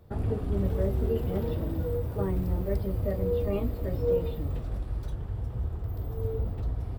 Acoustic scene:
bus